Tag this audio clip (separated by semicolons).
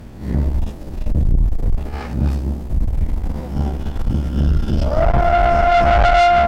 monk; tibetan; buddhist